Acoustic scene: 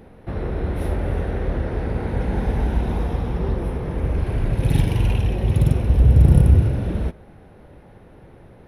street